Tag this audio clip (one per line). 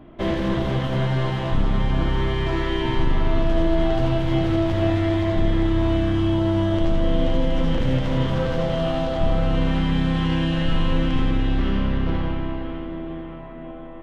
abox
choral
jambot
music
synthetic
voices